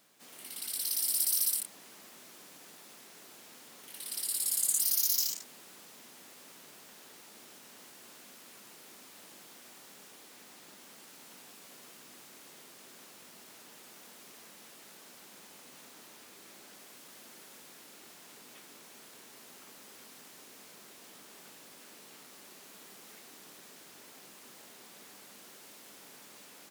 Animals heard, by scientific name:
Chorthippus eisentrauti